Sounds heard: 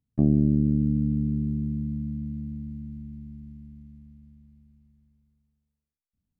bass guitar, guitar, plucked string instrument, musical instrument, music